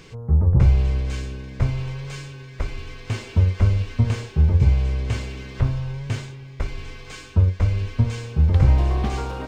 harriaccousticloop2120bpm Hello Mix
put that in here and made a nice loop. bass by harri, just search the username